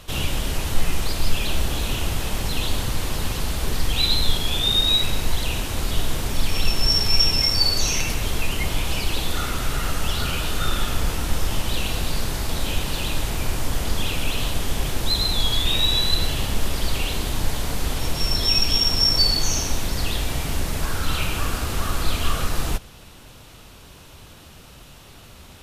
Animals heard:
American Crow, Black-throated Green Warbler, Eastern Wood pewee, Red-eyed Vireo